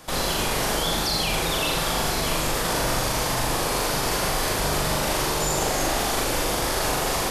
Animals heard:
Rufous-breasted Wren